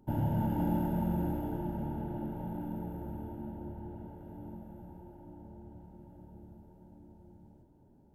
beautiful drone to give a suspense feeling